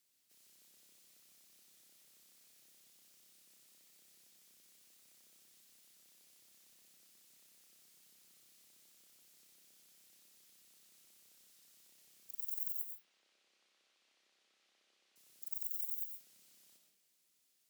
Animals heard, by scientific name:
Antaxius chopardi